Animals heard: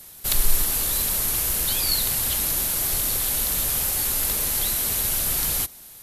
Hawaii Amakihi